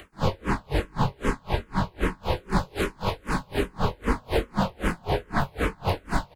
17-donetsk-trainstation-waiting-room-noise
Person sitting right to the recorder whispers the location in spanish... In donetsk, waiting in the waiting room of the train station. People walking past. You can hear the horrible buzzing of a transformer.
buzz, waiting-room, field-recording, noise, tain, ambience, station, donetsk